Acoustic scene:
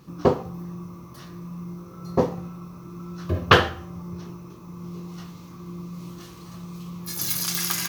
kitchen